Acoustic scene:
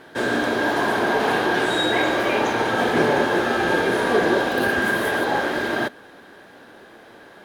subway station